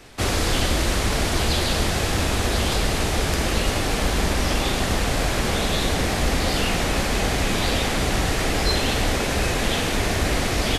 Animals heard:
Red-eyed Vireo